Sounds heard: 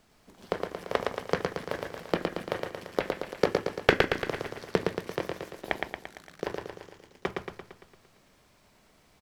run